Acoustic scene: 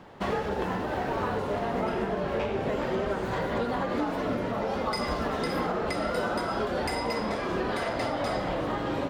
crowded indoor